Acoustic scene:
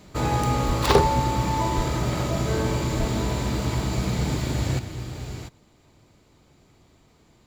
cafe